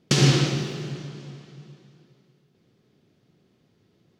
Power rock snare processed with cool edit 96 reverb.
drum, free, sample, snare